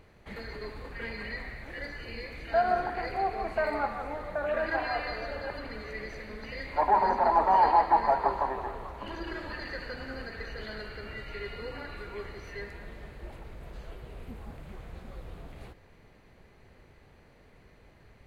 21-donetsk-train-station-nigh-random-announcements
In the same donetsk train station we can hear an annoucement, then another one mixing with it. Typical reverberation from bad speakers hung all over the place.